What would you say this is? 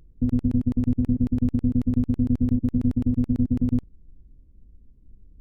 Video game text blip sound affect.
games, game, video, dialogue, blip, text, low, voice, sample